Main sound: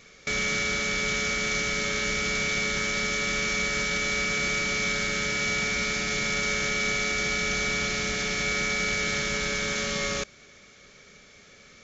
pump